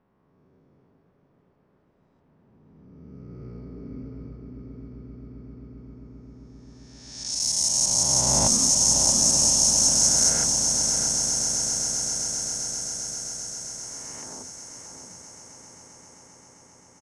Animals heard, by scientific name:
Pholidoptera frivaldszkyi